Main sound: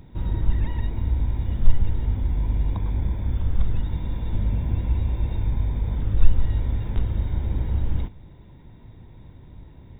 mosquito